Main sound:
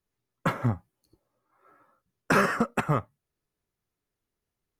cough